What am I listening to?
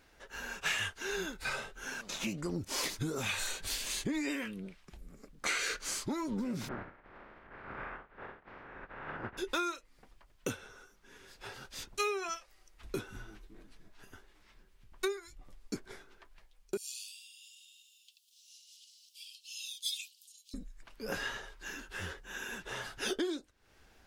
Fight Reaction Person 1-b
Male 65 y.o
punches, pain, fighting, aggression, hit, angry breath.